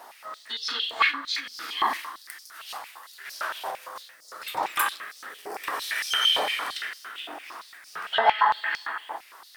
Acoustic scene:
elevator